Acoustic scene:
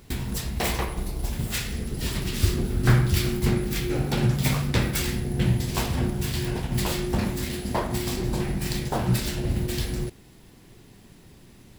elevator